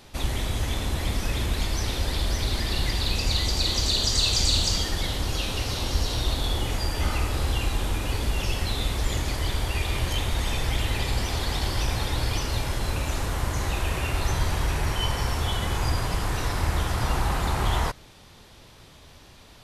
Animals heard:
Common Yellowthroat, Gray Catbird, Northern Cardinal, Ovenbird, Song Sparrow